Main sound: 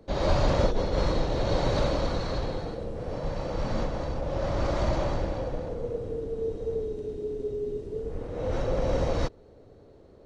wind